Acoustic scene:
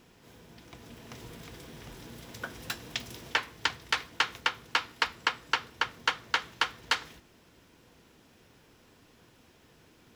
kitchen